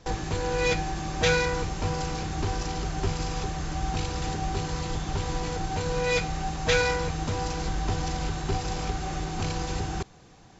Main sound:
slide rail